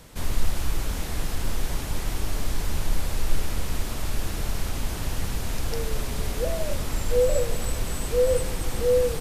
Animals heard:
Golden-crowned Kinglet, Mourning Dove